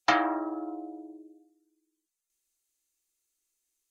Thin bell ding 4
A short, thin bell chiming.
bell, chime, ding, dong, short